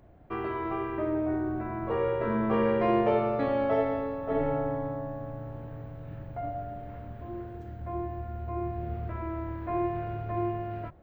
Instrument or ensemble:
solo piano